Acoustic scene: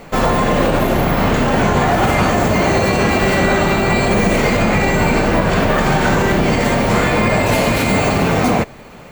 cafe